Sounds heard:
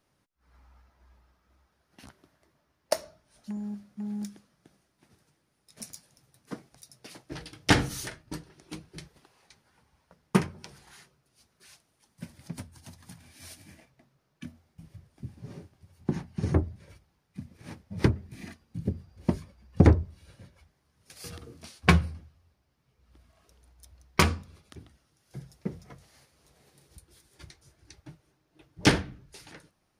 footsteps, light switch, wardrobe drawer open close